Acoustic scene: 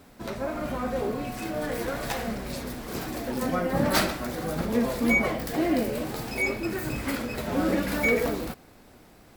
crowded indoor